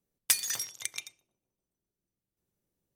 Breaking some old ugly plates and mugs on the floor.
Recorded with Zoom F4 and Sennheiser shotgun mic in a studio.